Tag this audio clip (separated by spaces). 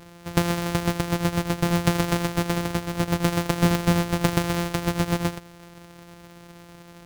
Soundscape World Dark Ethno Cinematic Drum Ambient Drums Music